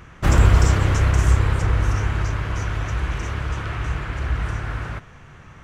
tata hungary ady endre road 20080718
Summer Friday night in the city, cars going by. Recorded in the middle of a crosswalk using Rode NT4 -> custom-built Green preamp -> M-Audio MicroTrack. Unprocessed.